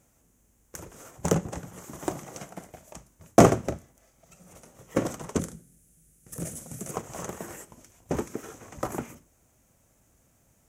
Paper Box Falling and Sliding
Dropping an empty paper box for noodles in on the floor.
Result of this recording session:
Recorded with Zoom H2. Edited with Audacity.
sliding, slide, Paper, falling, box, friction, fall, cardboard